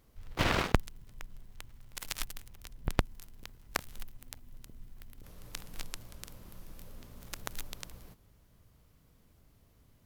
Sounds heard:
crackle